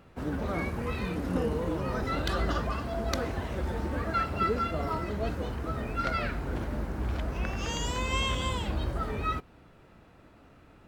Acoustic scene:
residential area